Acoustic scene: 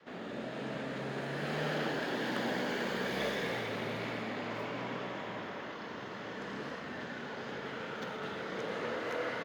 residential area